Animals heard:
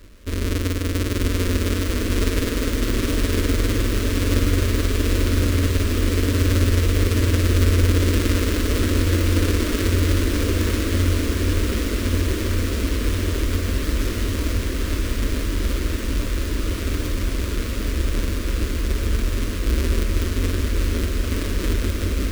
Chestnut-sided Warbler